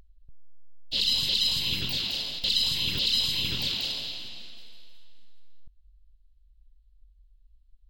Heavy Laser Cannon
A laser noise created for my science fiction sitcom. The base was just a note from a VST synth (I can't remember which) and then a variety of pitch shifts, time stretches and layers of reverb until it sounded right.